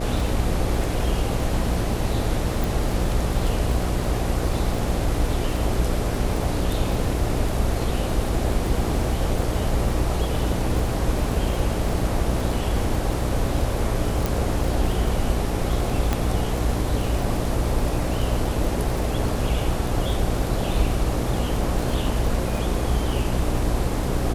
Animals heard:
Scarlet Tanager